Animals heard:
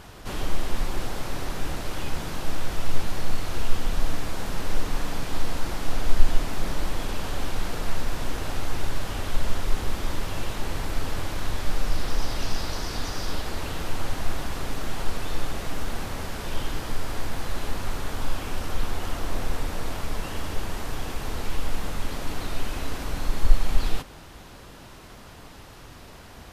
Black-throated Green Warbler, Ovenbird, Red-eyed Vireo